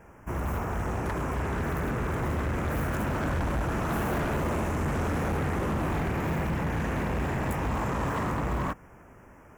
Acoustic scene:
street